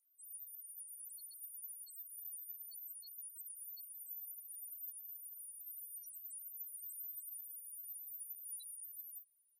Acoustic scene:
kitchen